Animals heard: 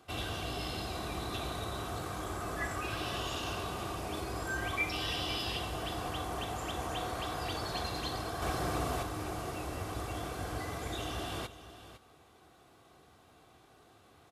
Northern Cardinal, Red-winged Blackbird